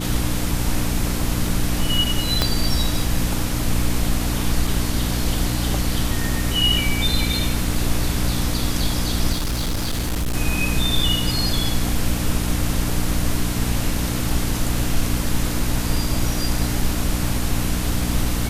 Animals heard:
Hermit Thrush, Ovenbird